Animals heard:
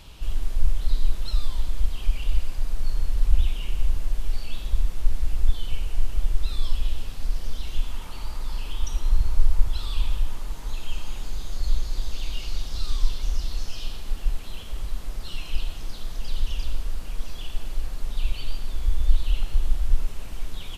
Black-and-white Warbler, Black-throated Blue Warbler, Eastern Wood pewee, Ovenbird, Pine Warbler, Red-eyed Vireo, Yellow-bellied Sapsucker